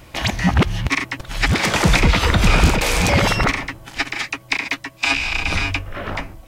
SoMaR BioTeK 97
Travel to the depths of Parallel Worlds to bring you these 100 sounds never heard before...
They will hear sounds of the flight of strange birds if they can be called that, of strangely shaped beings that emitted sounds I do not know where, of echoes coming from, who knows one.
The ship that I take with me is the Sirius Quasimodo Works Station, the fuel to be able to move the ship and transport me is BioTek the Audacity travel recording log Enjoy it; =)
PS: I have to give up the pills they produce a weird effect on me jajajajaja